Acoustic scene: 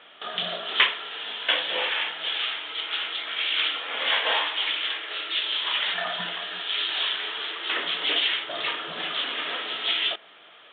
restroom